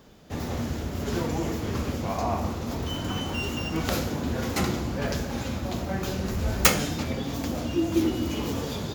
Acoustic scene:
subway station